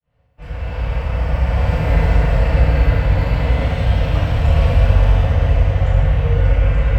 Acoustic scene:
street